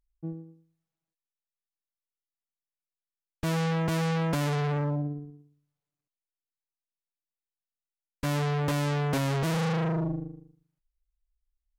100 12 inch nails twang gut 01
melodic, 12, loop, free, inch, twang, gut, sound, nails, organic